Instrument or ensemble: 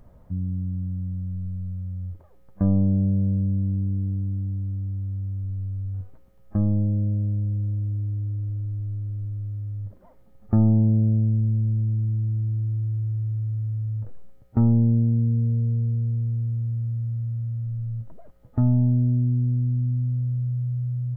electric guitar